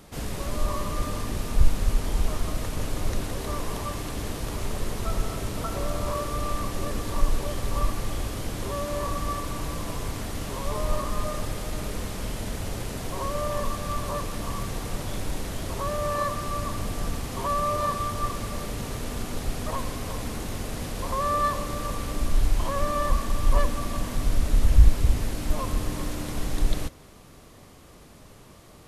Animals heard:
Canada Goose